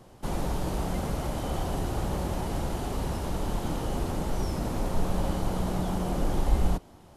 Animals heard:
Red-winged Blackbird